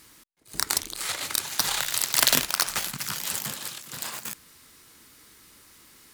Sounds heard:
crushing